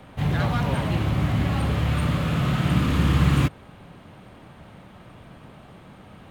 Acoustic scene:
residential area